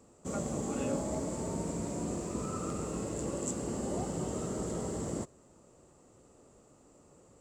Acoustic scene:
subway